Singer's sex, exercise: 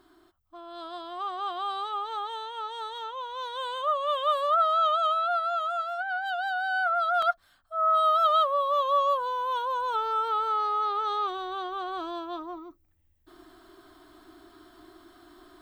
female, scales